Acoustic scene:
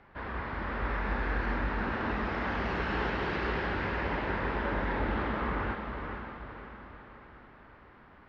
street